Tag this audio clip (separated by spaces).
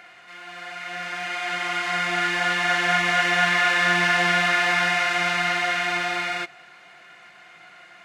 ambient dark dirge pad